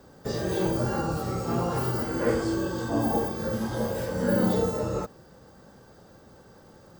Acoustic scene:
crowded indoor